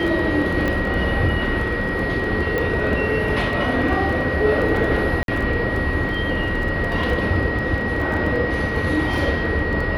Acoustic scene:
subway station